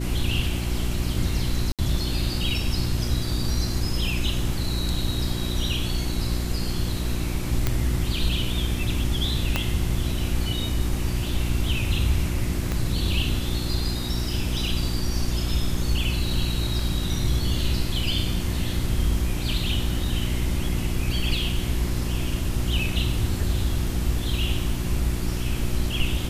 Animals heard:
Eastern Wood pewee, Ovenbird, Red-eyed Vireo, Scarlet Tanager, Winter Wren